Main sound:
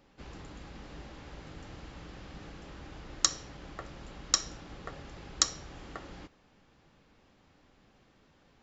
valve